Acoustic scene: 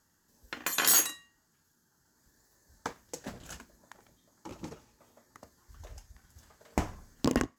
kitchen